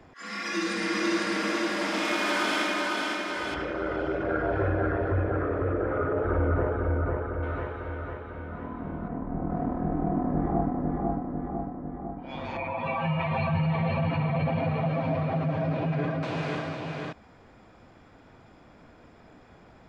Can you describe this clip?
A scary haunting ghostly style pad